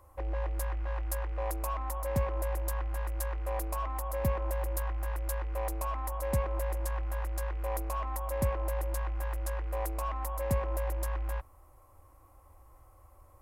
hard club trance loop 115bpm
Hard trance loop timed at 115bpm for your creative productions, enjoy :)
club, dance, floor, hard, loop, looper, sequence, sub, techno, trance, trippy